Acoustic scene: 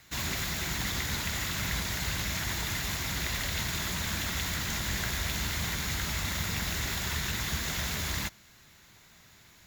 park